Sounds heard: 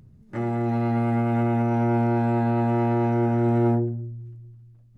bowed string instrument, musical instrument, music